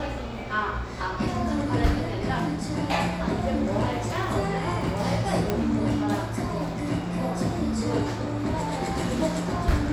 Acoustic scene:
cafe